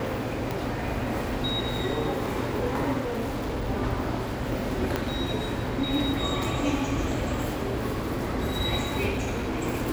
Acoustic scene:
subway station